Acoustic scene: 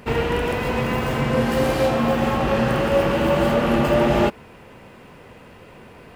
subway station